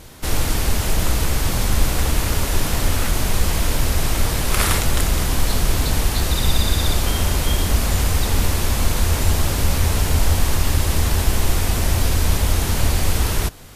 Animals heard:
Song Sparrow